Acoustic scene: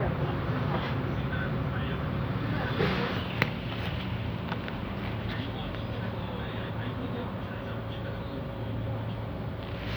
bus